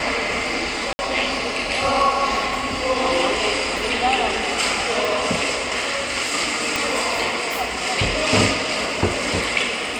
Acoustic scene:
subway station